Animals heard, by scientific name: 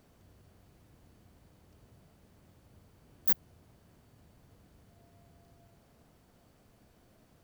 Phaneroptera falcata